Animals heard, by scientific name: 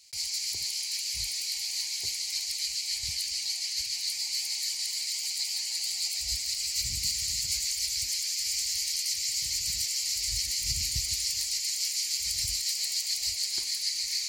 Cicada orni